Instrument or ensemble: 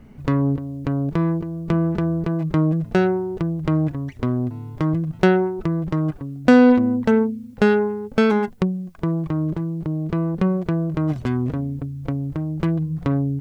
acoustic guitar